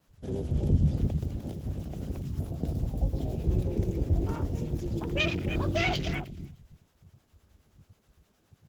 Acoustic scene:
park